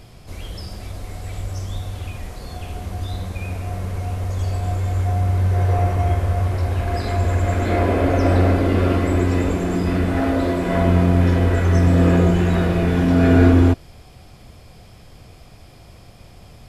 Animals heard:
Black-capped Chickadee, Gray Catbird